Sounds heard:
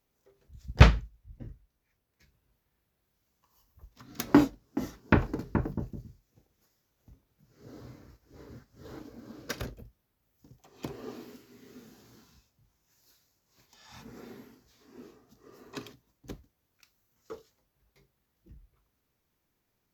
wardrobe drawer open close